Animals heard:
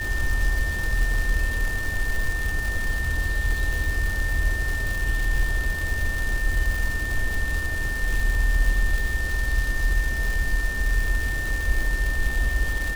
Yellow-rumped Warbler